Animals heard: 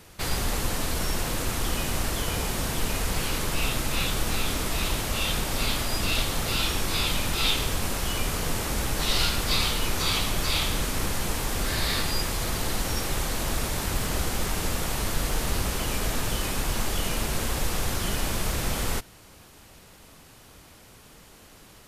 American Robin, Steller's Jay, Townsend's Warbler